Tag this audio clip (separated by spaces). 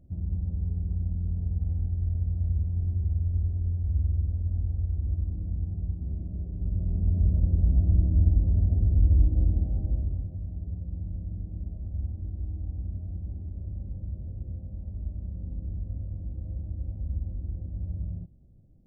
artificial evolving